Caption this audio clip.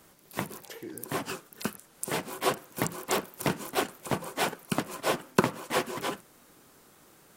cutting / slicing
we cut some fried garlic into spaghetti, yummy!
knife, oil, garlic, slicing, slice, board, onion, flesh, meat, cutting